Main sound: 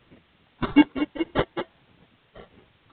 laughter